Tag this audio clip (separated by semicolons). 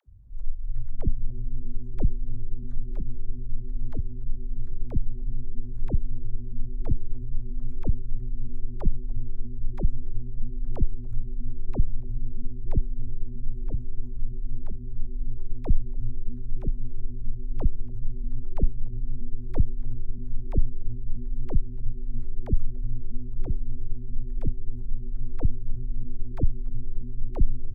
alarm; industrial; loop